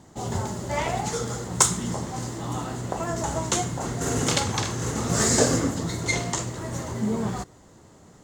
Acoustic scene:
cafe